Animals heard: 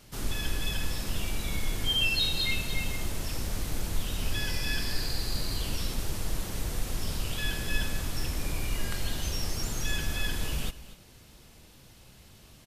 Blue Jay, Hermit Thrush, Pine Warbler, Red-eyed Vireo, Unknown Mammal